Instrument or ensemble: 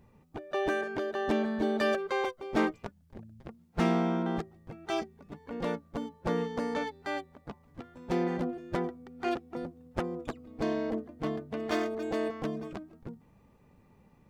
acoustic guitar